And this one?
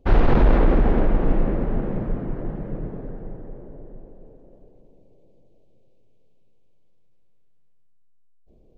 A totally synthetic explosion sound that could be the firing of a large gun instead of a bomb exploding. The reverberant tail is relatively long, as though the explosion occurs in a hilly area. But you can reshape the envelope to your liking, as well as adding whatever debris noise is appropriate for your application. Like the others in this series, this sound is totally synthetic, created within Cool Edit Pro (the ancestor of modern-day Adobe Audition).
bomb, good, gun, synthetic